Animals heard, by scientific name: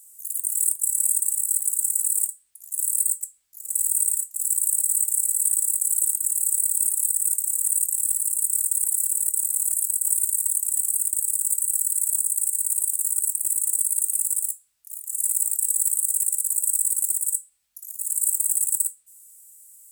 Calliphona koenigi